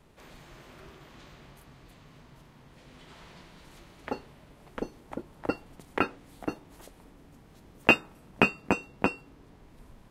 In Matsudo, Japan. A small manhole cover / lid, appeared to be wonky and wiggling when stepped on, causing a short, heavy metallic sound. Around midnight.
Recorded with Zoom H2n in MS-Stereo.